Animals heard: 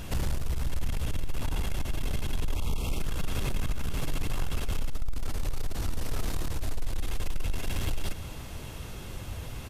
American Crow, Red-breasted Nuthatch